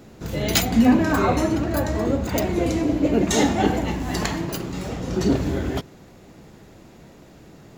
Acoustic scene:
restaurant